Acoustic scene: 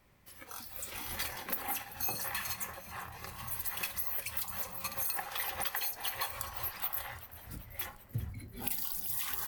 kitchen